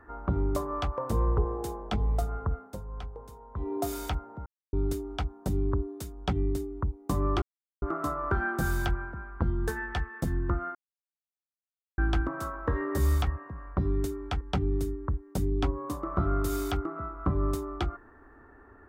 Sunrise Session
It's sunrise & the party is slowly winding down.